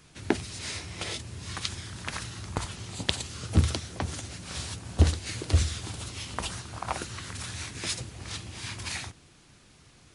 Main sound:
footsteps